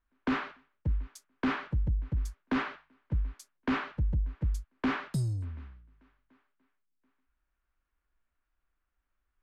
Jarbie Drum Intro
Playing around in Ableton Live 10 Lite, with my Alesis Recital Pro and iRig Keys midi devices. Might make a great podcast intro. Drums are "Jarbie Kit" in AL10L.
alesis, beat, drum, intro, introduction, irig, jarbie, podcast, theme